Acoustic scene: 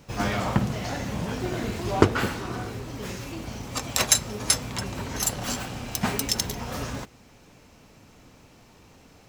restaurant